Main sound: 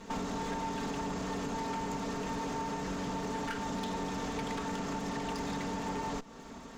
pump